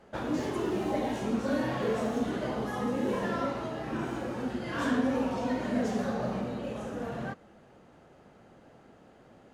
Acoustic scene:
crowded indoor